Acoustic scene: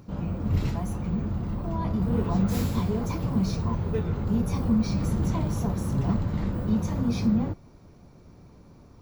bus